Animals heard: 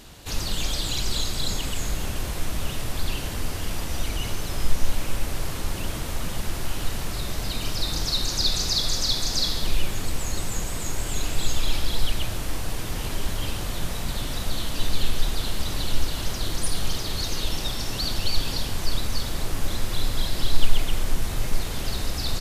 Black-and-white Warbler, Black-throated Green Warbler, Indigo Bunting, Mourning Warbler, Ovenbird, Red-eyed Vireo